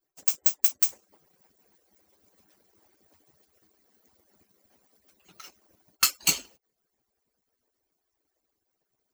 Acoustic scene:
kitchen